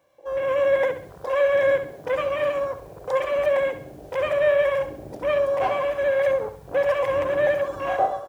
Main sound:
mosquito